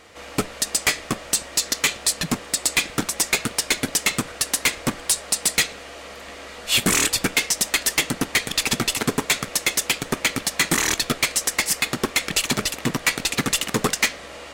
generic beatbox 2
2, beatbox, dare-19, generic